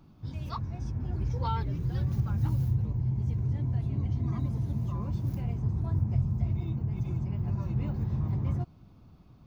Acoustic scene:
car